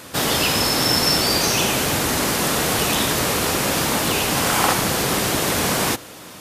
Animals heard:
Black-throated Green Warbler, Red-eyed Vireo